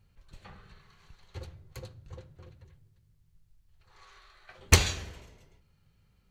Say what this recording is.
stove open close
open and close a stove
kitchen, stove, open, close